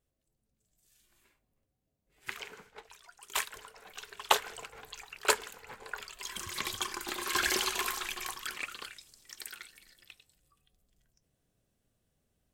dipping a rag
housework, house